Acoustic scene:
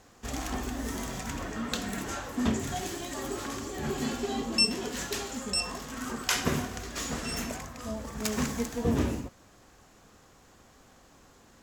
crowded indoor